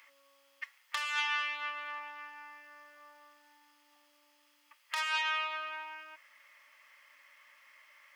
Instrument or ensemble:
electric guitar